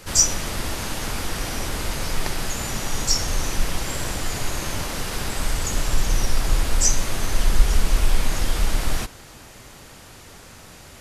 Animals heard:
Rufous-capped Warbler